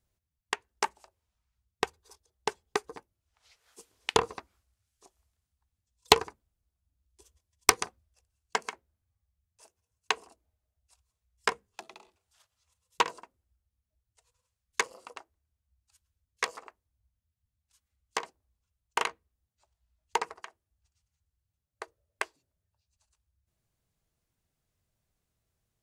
Coffee Cup On Table Bounce Lid Drop Rattle
preamp, studio-recording, Cup, Lid, UA, Coffee, On